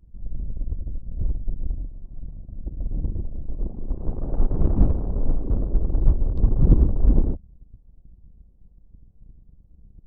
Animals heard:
Hawaii Amakihi